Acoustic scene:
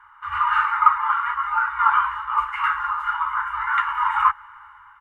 crowded indoor